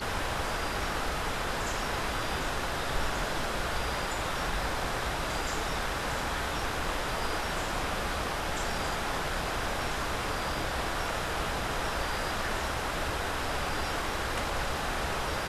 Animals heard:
Rufous-capped Warbler